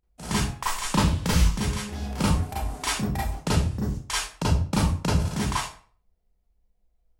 SIck BEats from The block -
Sliced and Processed breaks beats and sick rythms for IDM glitch and downtempo tracks Breakbeat and Electronica. Made with battery and a slicer and a load of vst's. Tempos from 90 - 185 BPM Totally Loopable! Break those rythms down girls! (and boys!) Oh I love the ACID jazZ and the DruNks. THey RuLe!